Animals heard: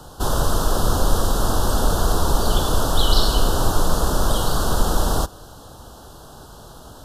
Red-eyed Vireo